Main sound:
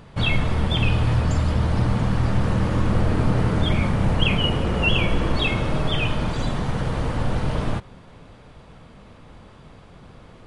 bird chirp